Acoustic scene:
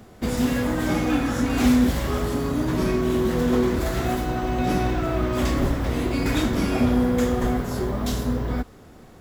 cafe